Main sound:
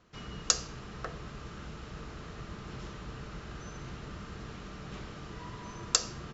valve